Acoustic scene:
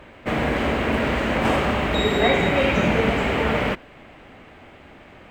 subway station